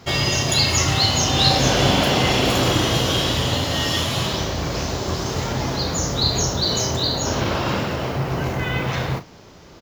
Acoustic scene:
residential area